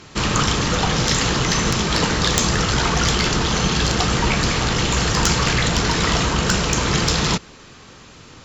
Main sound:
pump